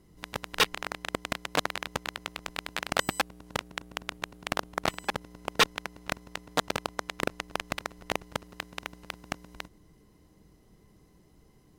tablet standby loop
The sound of a tablet in standby mode (on but the screen is off). Recorded with an induction coil microphone.